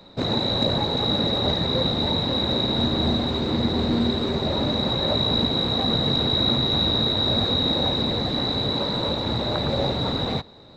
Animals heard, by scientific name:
Oecanthus dulcisonans